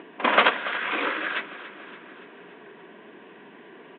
Disc drive open
DVD drive opening up without anything in the tray.
dvd, cd, open, disc